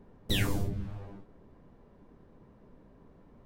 flak gun sound
White noise and sawtooth waves manipulated until they sound like a video game laser